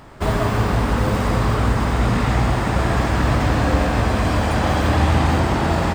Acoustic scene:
street